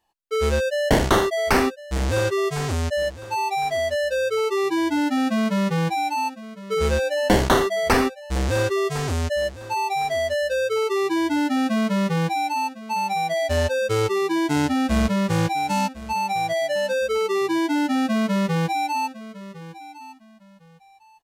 This sound is part of a series of Level sounds, sound effects, and more, all 8 bit and 80s theme